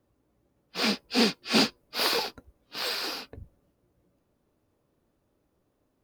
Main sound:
sniff